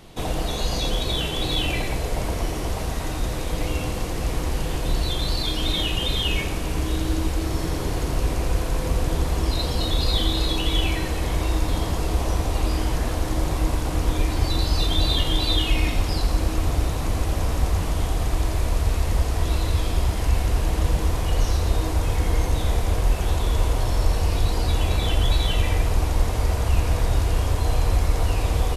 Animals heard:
Gray Catbird, Veery